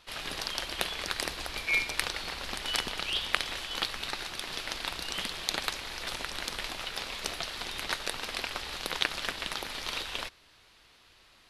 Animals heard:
Iiwi